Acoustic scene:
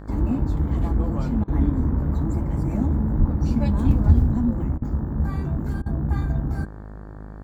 car